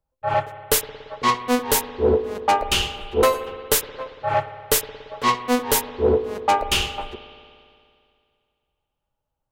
Massive Loop -32
Another weird experimental drumloop with a slight melodic touch created with Massive within Reaktor from Native Instruments. Mastered with several plugins within Wavelab.
120bpm, drumloop, loop, minimal